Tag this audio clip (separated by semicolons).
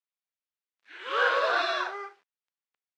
air; breath; shock; shocked; suspense; tension